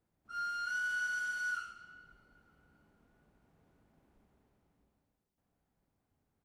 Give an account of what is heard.
This is the typical Swiss train whistle.